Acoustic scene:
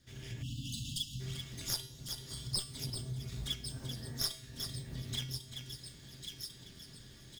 park